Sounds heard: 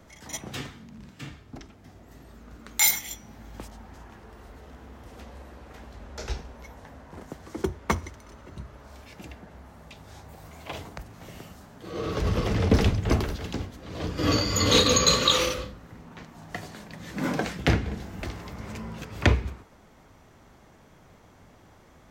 cutlery dishes, door open close, footsteps, wardrobe drawer open close